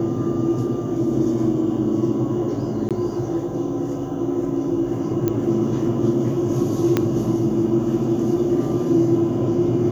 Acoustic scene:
bus